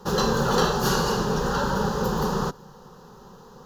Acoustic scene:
crowded indoor